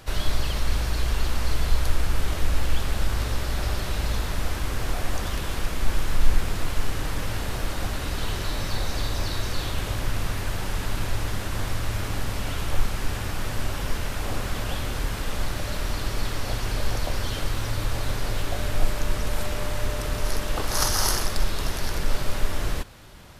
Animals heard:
Ovenbird